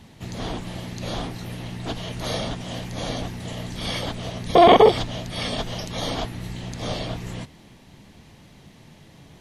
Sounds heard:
dog, domestic animals and pets, animal